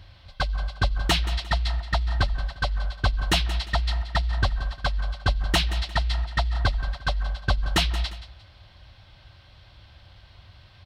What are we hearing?
Sounds better downloaded. Remember to rate and follow for more ^_^